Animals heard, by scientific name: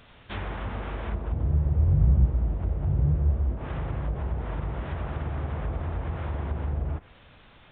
Stenobothrus stigmaticus